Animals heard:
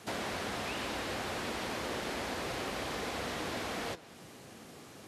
Great Crested Flycatcher